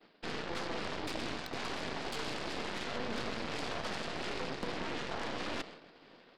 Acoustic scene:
crowded indoor